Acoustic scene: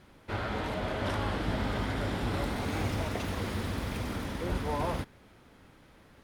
street